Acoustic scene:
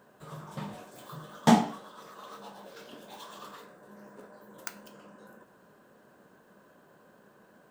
restroom